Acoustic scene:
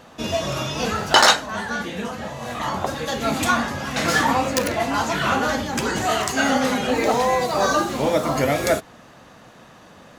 restaurant